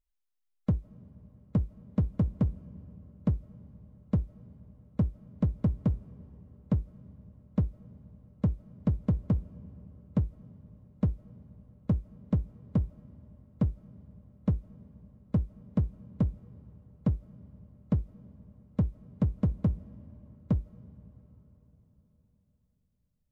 AcidMachine Beat Tempo 70
A basic beat using AcidMachine Beta online. Tempo 70.
an interest kick pattern
pattern, 70-bpm, acid, drum, beat, kick